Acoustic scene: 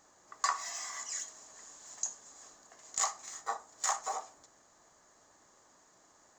kitchen